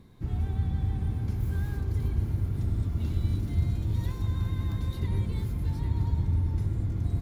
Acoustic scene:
car